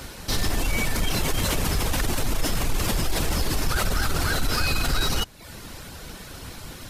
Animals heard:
American Crow, Black-throated Blue Warbler, Hermit Thrush, Ovenbird